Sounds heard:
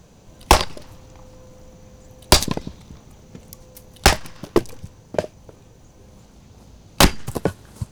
wood